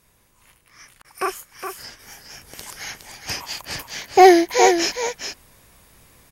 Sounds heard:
speech, human voice